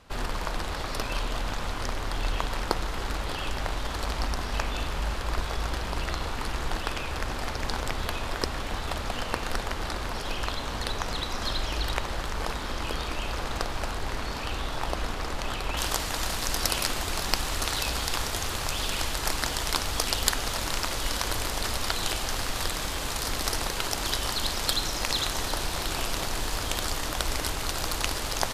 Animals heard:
Ovenbird, Red-eyed Vireo